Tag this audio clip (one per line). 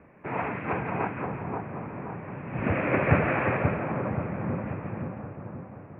Rough
Sand
Sandpaper
Texture